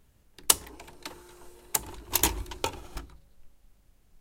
VHS Cassette Eject
Ejecting a VHS cassette from a Philips VR6585 VCR. Recorded with a Zoom H5 and a XYH-5 stereo mic.
machine, vcr, player, recorder, vhs, mechanical, cassette, tape